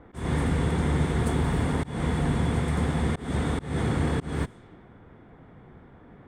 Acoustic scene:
subway